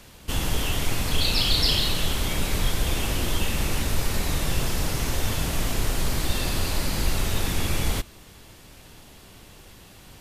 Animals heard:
Black-capped Chickadee, Mourning Warbler, Pine Warbler, Scarlet Tanager, Veery